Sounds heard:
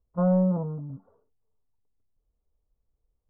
wind instrument and woodwind instrument, musical instrument, music